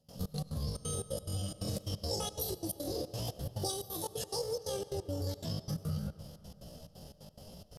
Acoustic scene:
bus